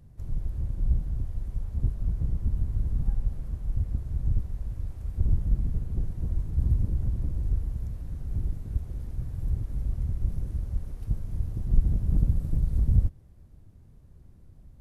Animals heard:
Canada Goose